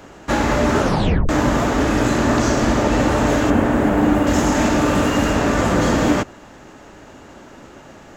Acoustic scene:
subway station